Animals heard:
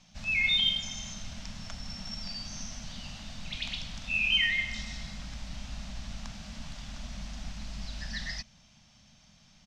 Black-throated Green Warbler, Ovenbird, Wood Thrush